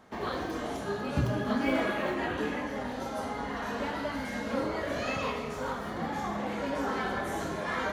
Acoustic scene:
crowded indoor